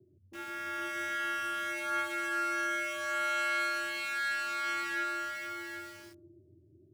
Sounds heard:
bowed string instrument, musical instrument, music